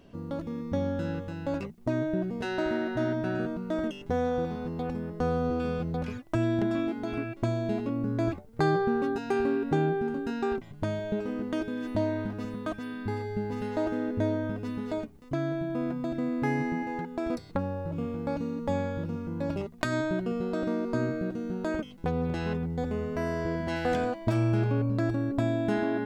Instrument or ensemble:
acoustic guitar